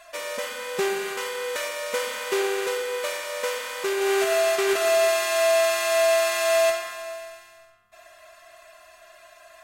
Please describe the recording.
Me direct rendering dramatic stabs and swells with the Neumixturtrautonium plug-in for use in as scene transitions, video game elements or sample loops.
soundscape, trautonium, swell, loop, stab, vst